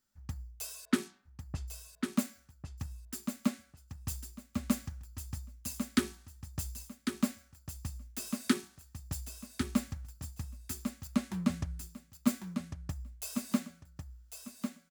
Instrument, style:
drum kit, funk